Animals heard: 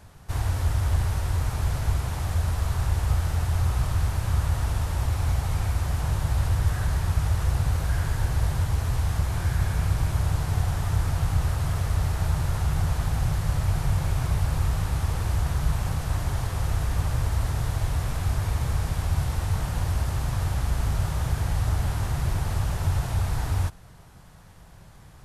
Red-bellied Woodpecker